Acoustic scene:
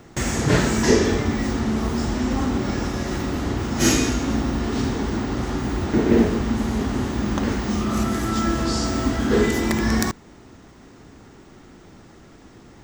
cafe